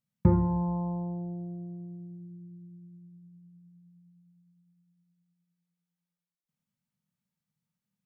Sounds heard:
bowed string instrument, musical instrument, music